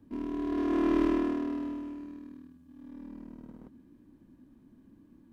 Slow, harsh, evolving distorted texture based on modulated delay lines from a Clavia Nord Modular synth.
delay, modular, evolving, clavia, harsh, bleep, slow, texture, distorted, fx, nord, synth